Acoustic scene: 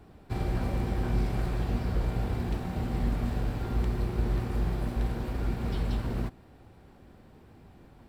residential area